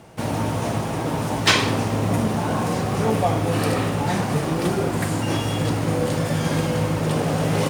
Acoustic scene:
cafe